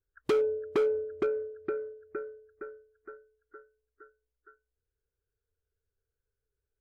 CS Magn Obj 2 spr 2 bands Samples 6
Hits from a contact mic instrument with 2 rubber bands and 2 springs.
noise, spring, contact